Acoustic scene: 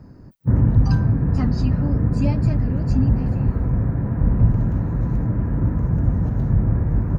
car